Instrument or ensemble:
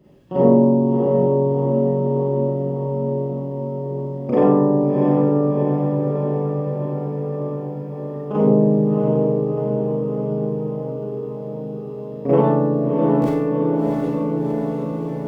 electric guitar